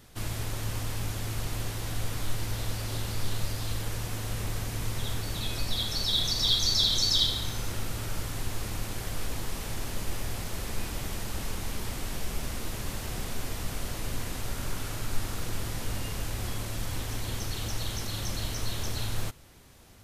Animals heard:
American Crow, Black-throated Green Warbler, Hermit Thrush, Ovenbird